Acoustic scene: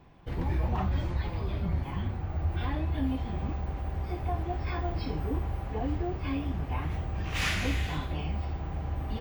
bus